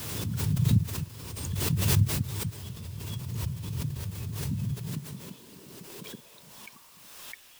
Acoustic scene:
park